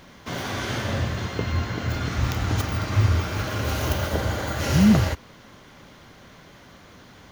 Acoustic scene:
residential area